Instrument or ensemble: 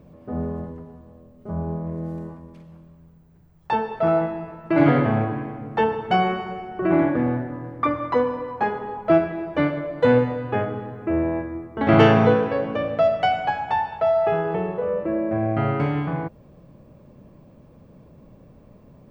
solo piano